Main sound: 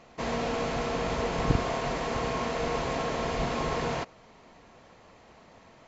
fan